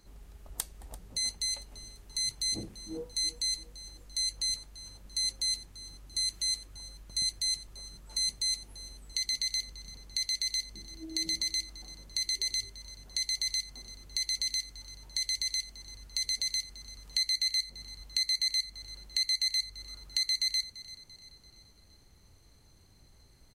CasioHC-DM-3
Testing sound recorded by Olympus DM-3 with High sensitive microphone
testing, DM-3, clock, compression, alarm, bell, recording, high